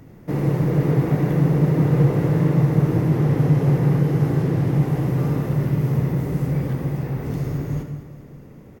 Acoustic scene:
subway